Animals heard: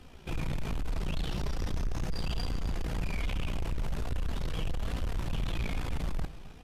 Black-throated Green Warbler, Red-eyed Vireo, Tufted Titmouse